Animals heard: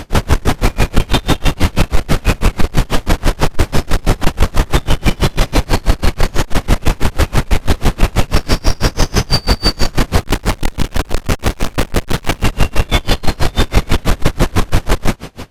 American Robin, Black-throated Green Warbler, Hermit Thrush